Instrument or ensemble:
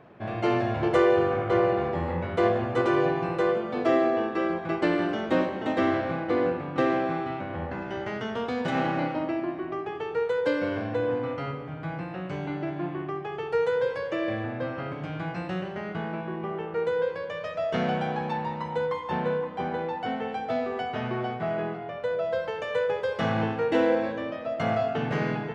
solo piano